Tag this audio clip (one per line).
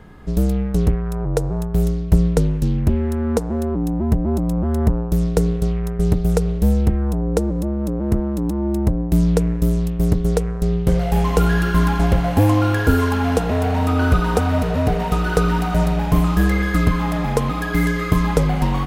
120bpm
Bb
loop
minor
music
reasonCompact